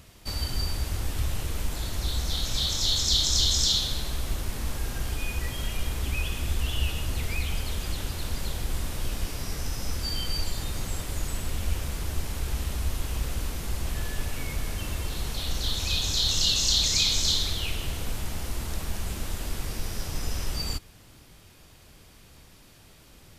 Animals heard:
Black-throated Green Warbler, Blackburnian Warbler, Hermit Thrush, Ovenbird, Scarlet Tanager